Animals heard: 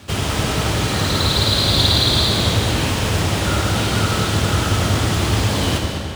American Crow, Pine Warbler, Scarlet Tanager